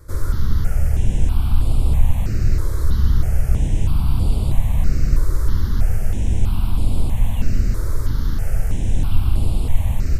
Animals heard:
Black-throated Green Warbler